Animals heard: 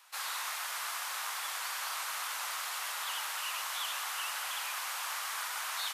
Fox Sparrow, Western Tanager